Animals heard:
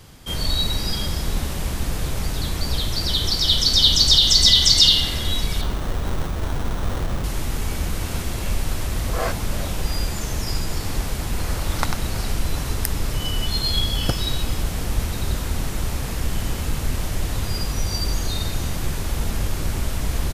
Hermit Thrush, Ovenbird